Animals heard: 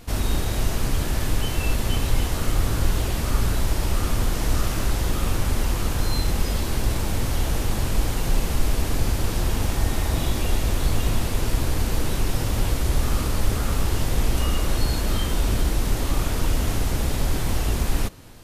American Crow, Black-throated Green Warbler, Hermit Thrush